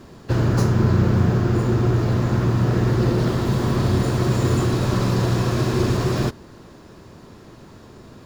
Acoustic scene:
bus